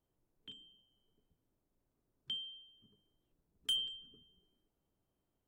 a wind chime